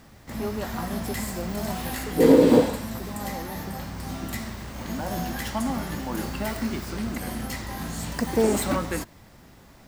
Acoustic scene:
restaurant